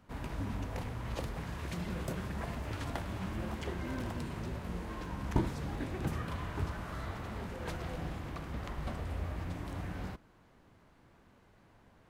side street small residential city square calm people activity motorcycle pass cars auto fast gritty pull ups and back up good detail +gate close left start Cusco, Peru, South America